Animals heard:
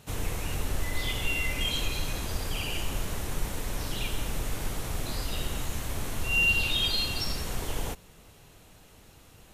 Black-throated Green Warbler, Hermit Thrush, Red-eyed Vireo